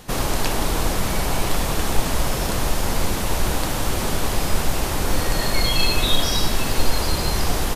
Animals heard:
Black-throated Green Warbler, Hermit Thrush, Yellow-rumped Warbler